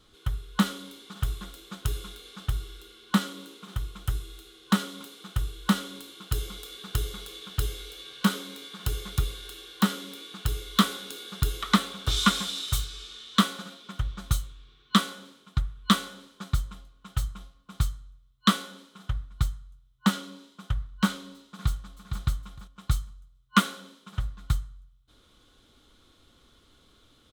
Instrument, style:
drum kit, hiphop